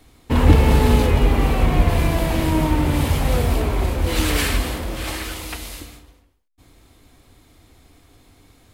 Backing with VW Polo, H2n inside car. Sorry for my winter jacket sound.